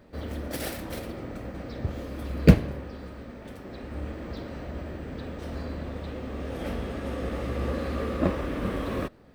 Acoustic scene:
residential area